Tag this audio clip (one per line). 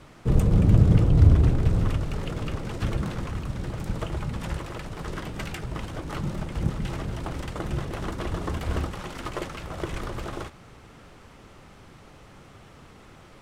drops
hazy
raindrops
interior
velux
dark
raining